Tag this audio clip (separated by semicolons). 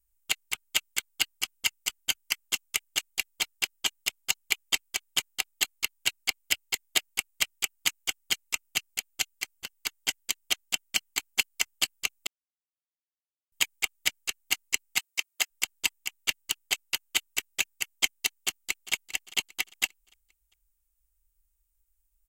game; timer; tock; ticks; time; tick; paste; ticking; movie; tick-tock